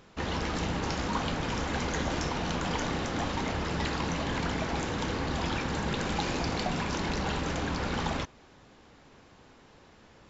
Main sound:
pump